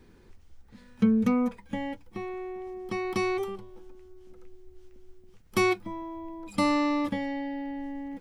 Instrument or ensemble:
acoustic guitar